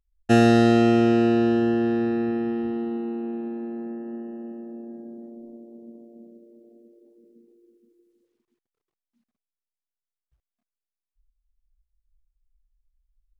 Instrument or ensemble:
harpsichord